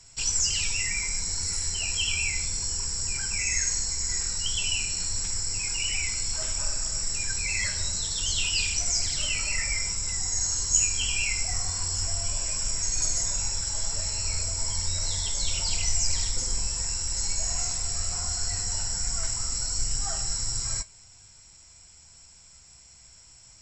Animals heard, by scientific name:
Physalaemus cuvieri